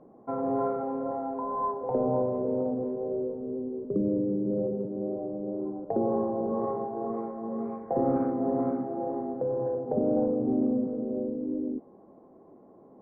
Some Loops (Pitched 02)
melodic, emotional, lofi, nice, loops, funky, trap, minor, piano, keys